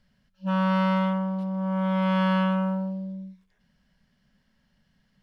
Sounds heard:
wind instrument and woodwind instrument, musical instrument, music